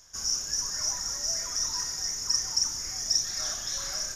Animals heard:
Black-tailed Trogon, Dusky-capped Greenlet, Plumbeous Pigeon, Thrush-like Wren, Wing-barred Piprites, unidentified bird